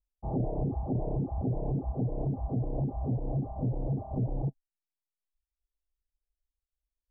110 BPM, C Notes, Middle C, with a 1/4 wobble, half as Sine, half as Sawtooth descending, with random sounds and filters. Compressed a bit to give ti the full sound. Useful for games or music.
digital, LFO, 1-shot, processed, wobble, porn-core, dubstep, notes, electronic, techno, synth, wah, synthesizer, Industrial, bass, synthetic